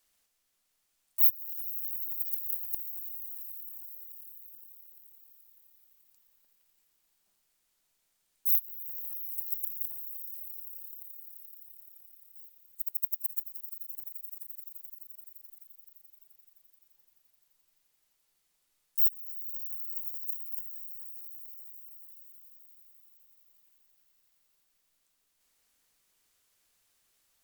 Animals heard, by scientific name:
Poecilimon antalyaensis